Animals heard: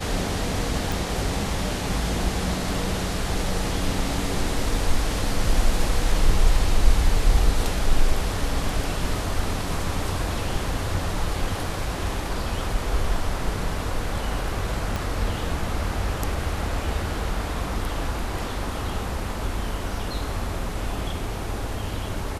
Red-eyed Vireo